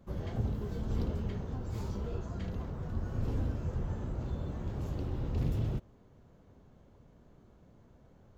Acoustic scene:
bus